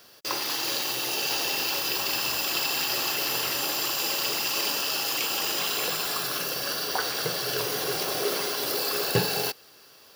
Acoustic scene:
restroom